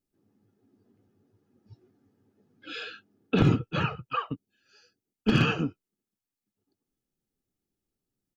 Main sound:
cough